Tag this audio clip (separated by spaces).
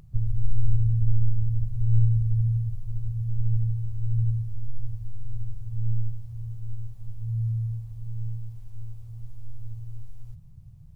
sci-fi bass synthsizer ambience outher backgroung creepy deep remix electro pad dark suspence score space synth spooky soundscape soundesign ambient low illbient filter film atmosphere reverb processed soundtrack